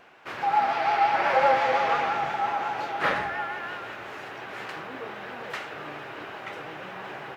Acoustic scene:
subway